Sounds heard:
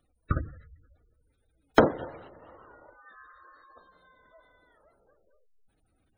fireworks, explosion